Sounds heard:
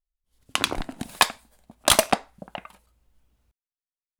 crushing